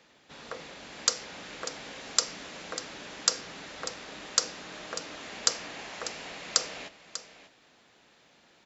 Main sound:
valve